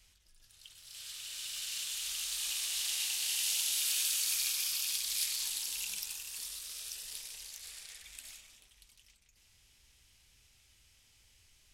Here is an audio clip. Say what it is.
Rainstick (Stereo)
Rainstick recorded with a stereo matched-pair of AKG C-214 microphones in a studio.